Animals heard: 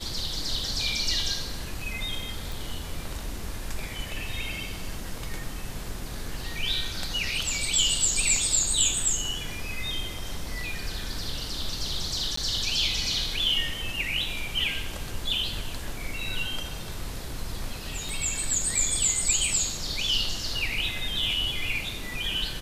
Black-and-white Warbler, Ovenbird, Scarlet Tanager, Wood Thrush